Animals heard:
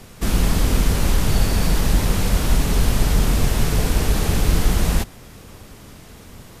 Black-throated Green Warbler